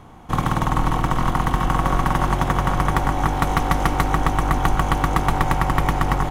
Recorded during riding by attaching a Zoom H4n at my left leg. The xy-Microphone pointed vertically direction to the seat/engine, so no spectacular stereo-sound, but different sound timbre on L/R. The exhaust had a rusted hole so it's not the original Vespa-Sound but more rough. Different styles of driving. Including starter and switching off. No Sound editing was made, so maybe you like to filter away low frequencies (some little wind was behind the shield).